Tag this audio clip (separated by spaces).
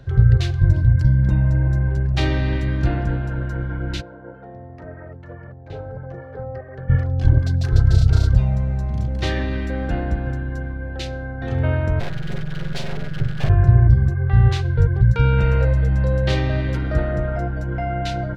blues transitions ambience jazz loops funk atmosphere